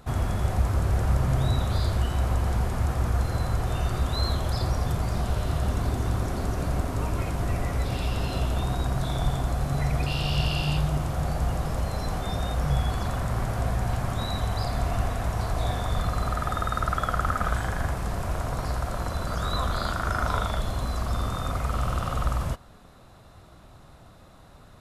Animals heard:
Black-capped Chickadee, Common Grackle, Eastern Phoebe, Red-winged Blackbird